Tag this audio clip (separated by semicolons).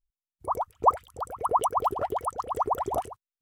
boiling; bubble; bubbles; bubbling; bubbly; liquid; potion; underwater; water